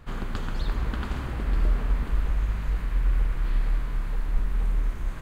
Parque urbano 2
ambiance, ambience, binaural, city, dogs, field-recording, paisaje-sonoro, park, PCM-M10, Sony, Soundman-OKM-II, soundscpae, urban